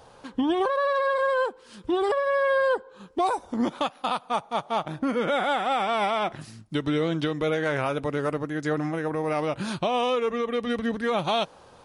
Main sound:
laughter